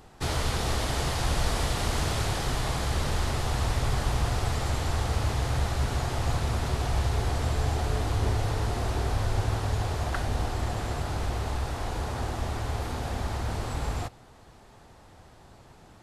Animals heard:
Black-capped Chickadee